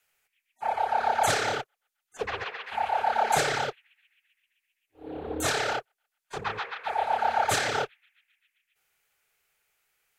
Pew loop (115bpm)
Loop made by chopping up prepared piano samples, pitching those and putting a granular delay on top of that.
airy, industrial, resonator, rhythmic, techno